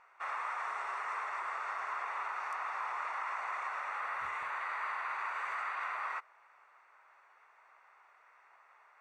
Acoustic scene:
street